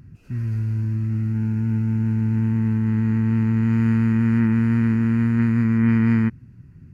Deep Humming Noise
Me humming in a deep tone.